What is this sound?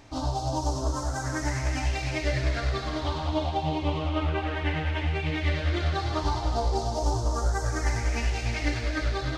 Bounce seq 5
Chopped choir vocals. slightly off beat if your planning to use drums on it place the loop a fraction of a second before the first hit of the drums. 150 bpm
150-bpm, bass, bassline, beat, distorted, progression, sequence, synth, techno, trance